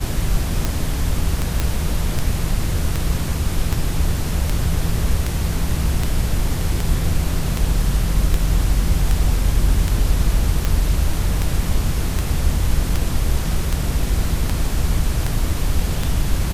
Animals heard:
Blue-headed Vireo